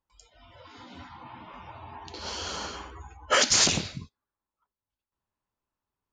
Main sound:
sneeze